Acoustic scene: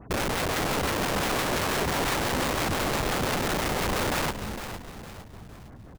subway